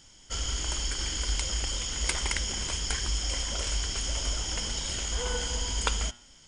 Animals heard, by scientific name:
Dendropsophus cruzi